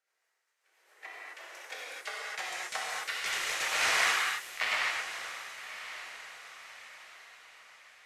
Footsteps Gravel Running-Stop
Running footsteps on gravel. Slippery stop.
Running, Footsteps, Gravel